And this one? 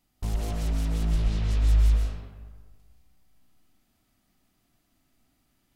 BassSynthRight 1 in A
Bass Sample Mono (Right of the Stereo), created with Triton LE 2 Step Bass with LFO.
Bass, Dubstep, LFO